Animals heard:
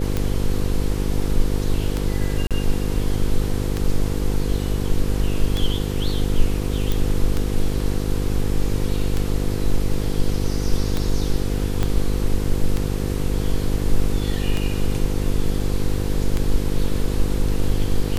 Chestnut-sided Warbler, Red-eyed Vireo, Scarlet Tanager, Wood Thrush